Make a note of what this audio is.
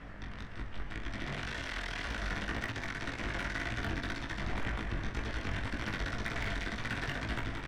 bike-chain
Close-miked recording of a bicycle chain. Recorded in mono with an AKG C1000s.